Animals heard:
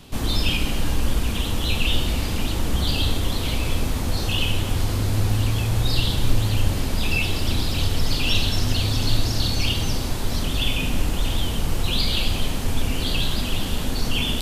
Indigo Bunting, Mourning Warbler, Red-eyed Vireo